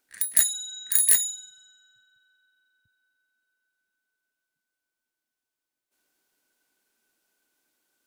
Bike bell 10
Bicycle bell recorded with an Oktava MK 012-01